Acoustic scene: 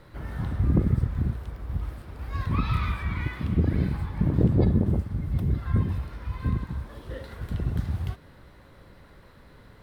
residential area